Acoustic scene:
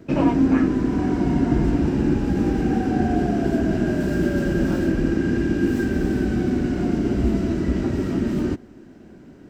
subway